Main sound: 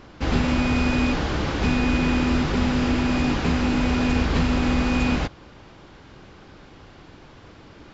slide rail